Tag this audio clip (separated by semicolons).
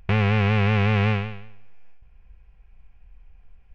pulse; multisample